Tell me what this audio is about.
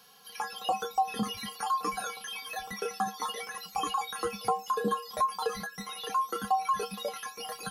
digital water drops
Josh Goulding, Experimental sound effects from melbourne australia.